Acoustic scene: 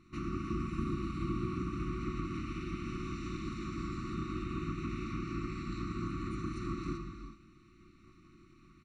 street